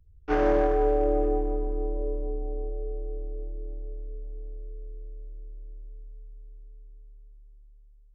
Sound of very large bell being struck.